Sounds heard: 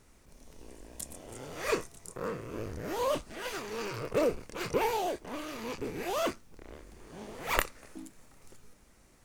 zipper (clothing), domestic sounds and home sounds